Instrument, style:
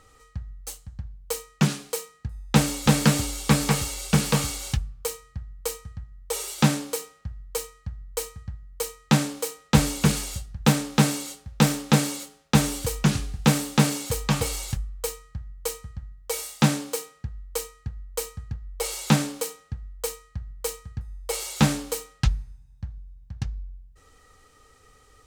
drum kit, funk